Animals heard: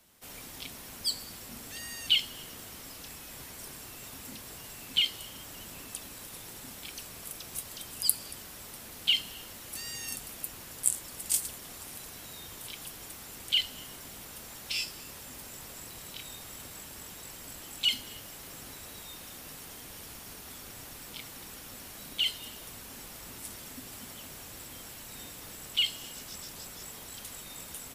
Fork-tailed Drongo, Gray-backed Camaroptera, Red-headed Weaver